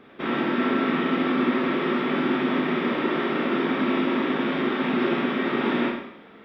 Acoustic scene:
subway